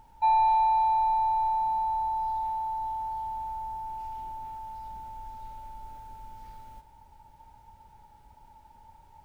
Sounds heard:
bell, doorbell, door, domestic sounds and home sounds, alarm